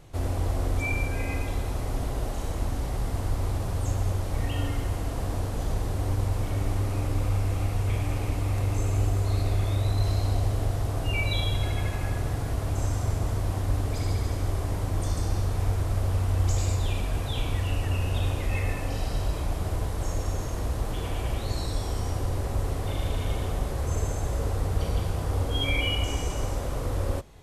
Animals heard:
Eastern Wood-Pewee, Wood Thrush